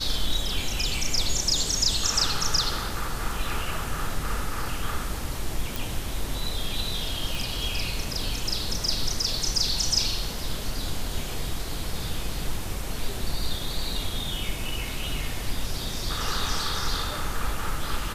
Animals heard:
Black-and-white Warbler, Ovenbird, Red-eyed Vireo, Veery, Yellow-bellied Sapsucker